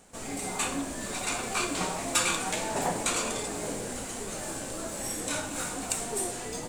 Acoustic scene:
restaurant